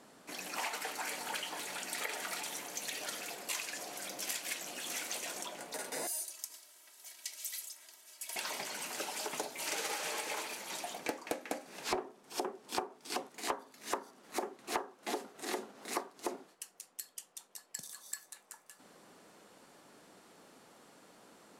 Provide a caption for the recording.
Vegetarian restaurant kitchen
Field Recording for the Digital Audio Recording and Production Systems class at the University of Saint Joseph - Macao, China.
The Students conducting the recording session were: Moon Cheung; Coby Wong; Eva Chen; Phoebe Ng; Celia Long
steam, washing, field-recording, soundscape, shopping, cooking, mixer, macao, frying, microwave, kitchen, boiling